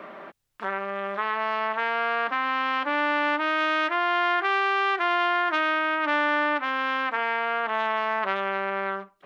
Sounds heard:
trumpet, brass instrument, musical instrument, music